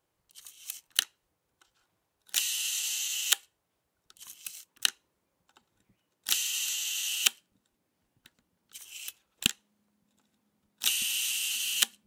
Old film camera shutter
The shutter of a really big old Technika film camera. The shutter speed was set to 1 second.
OWI, camera-shutter, film, film-camera, long-exposure, old-camera, sfx, shutter, sound-effect, technika